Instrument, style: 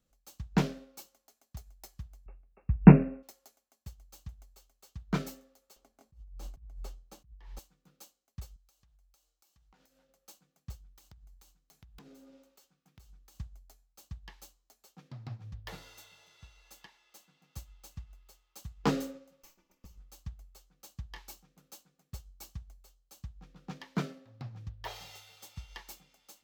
drum kit, afrocuban